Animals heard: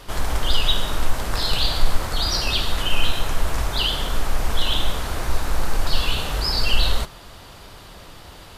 Red-eyed Vireo